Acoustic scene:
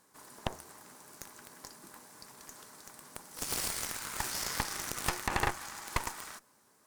kitchen